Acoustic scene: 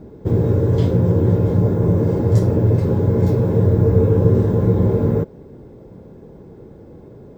car